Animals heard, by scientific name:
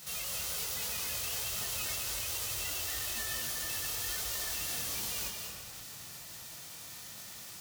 Magicicada tredecassini